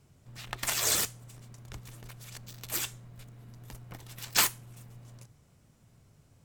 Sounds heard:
tearing